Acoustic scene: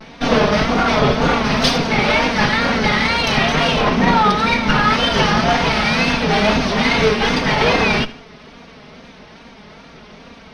crowded indoor